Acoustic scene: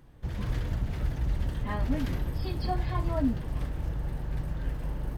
bus